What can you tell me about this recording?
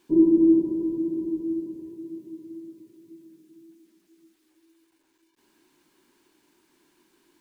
Sub - Sub Low
Low note from submarine sonar
high, under-water, sub, processed, submarine, fx, sonar, water, aquatic